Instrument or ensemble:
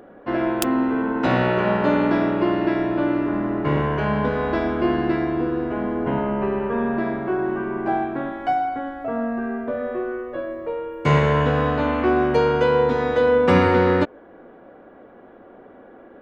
solo piano